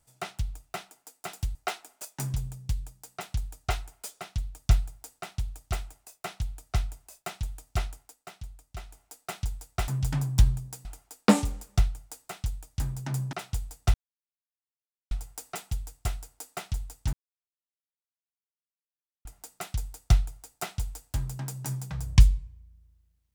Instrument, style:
drum kit, latin